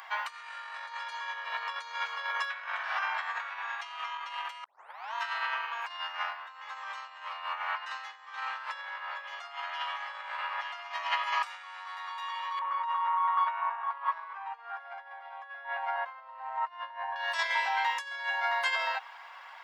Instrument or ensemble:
solo piano